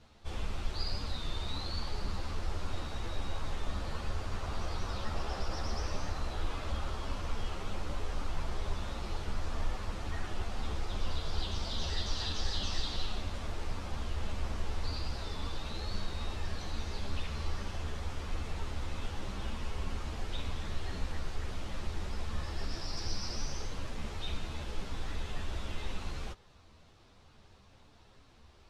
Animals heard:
Black-throated Blue Warbler, Eastern Wood pewee, Ovenbird, Red-breasted Nuthatch, Veery, White-throated Sparrow